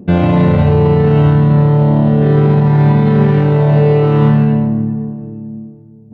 FORF Main Theme Strings 01
trailer, movie, epic, orchestral, strings, cinematic, soundtrack